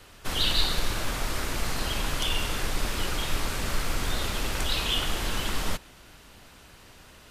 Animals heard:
Red-eyed Vireo